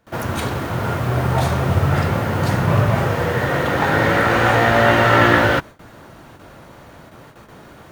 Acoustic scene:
residential area